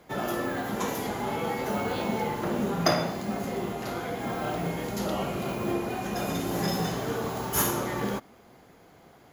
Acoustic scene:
cafe